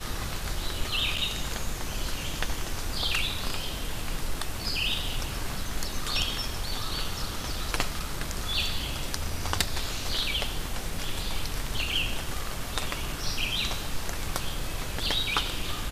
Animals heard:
American Crow, Black-and-white Warbler, Indigo Bunting, Red-eyed Vireo